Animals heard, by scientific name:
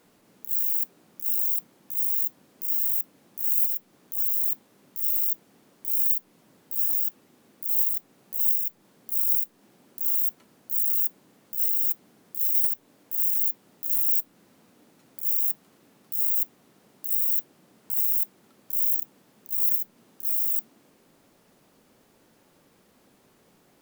Pseudosubria bispinosa